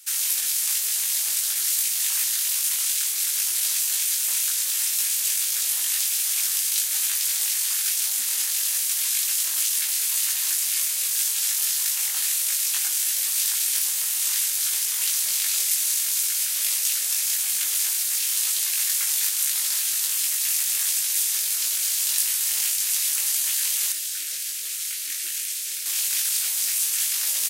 Recording of the flow of water in a waterfall.
Lastly, if you appreciate my work and want to support me, you can do it here:
Buy Me A Coffee
ambiance, ambience, ambient, bird, birds, birdsong, brook, creek, europe, field-recording, flow, flowing, forest, melt-water, mountain, nature, relaxing, river, sardinia, spring, stream, trickle, water, waterfall, wild, woods